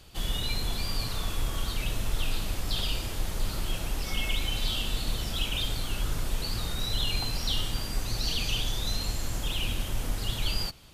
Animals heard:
Blue-headed Vireo, Eastern Wood pewee, Hermit Thrush, Red-eyed Vireo